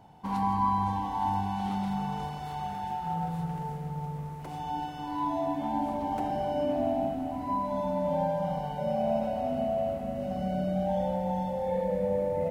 Organ Music-Verona
This was recorded at the San Giorgi in Braida Church along the Adige River in Verona, Italy. I used a Zoom H1 set on the top of a pew a few seats away from where I sat. The organist was practicing at nearly the other end of the church, hence the atmospheric and distant audio quality.
sound, space, Organ, Large